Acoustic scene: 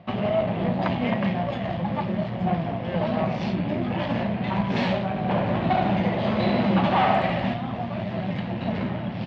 restaurant